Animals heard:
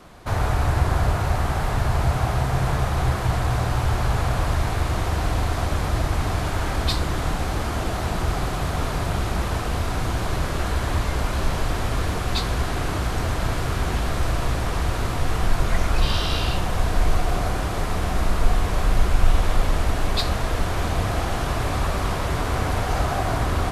Red-winged Blackbird